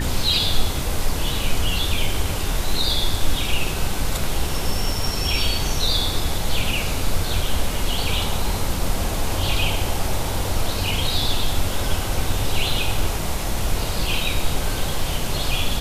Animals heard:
Black-throated Green Warbler, Blackburnian Warbler, Blue-headed Vireo, Red-eyed Vireo